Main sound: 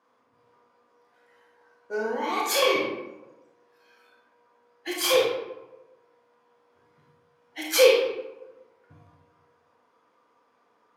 sneeze